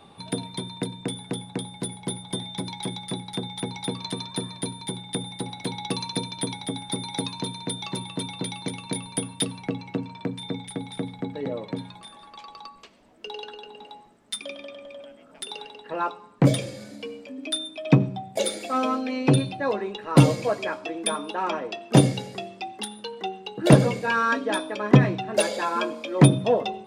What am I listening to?
chineeplay-mono
one of several Chinese-looking plays that were happening around Bangkok's china town.
They were recorded using a Sony stereo lapel mic on a hacked iRiver H400 running Rockbox.